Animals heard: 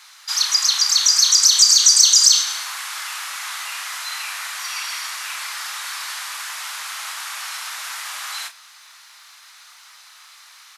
Eastern Towhee, Ovenbird